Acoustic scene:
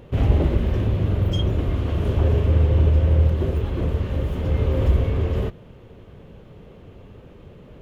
bus